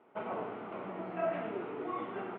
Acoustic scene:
cafe